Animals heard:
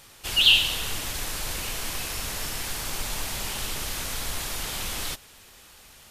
Scarlet Tanager